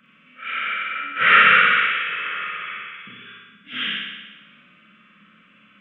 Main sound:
sigh